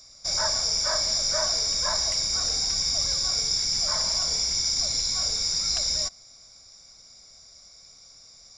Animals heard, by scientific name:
Physalaemus cuvieri